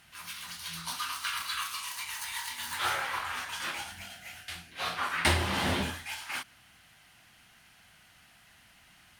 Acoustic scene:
restroom